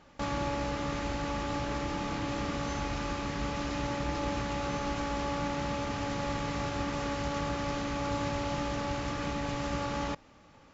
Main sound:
fan